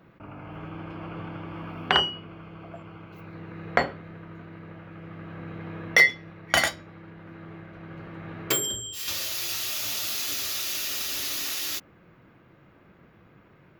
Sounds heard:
cutlery dishes, microwave, running water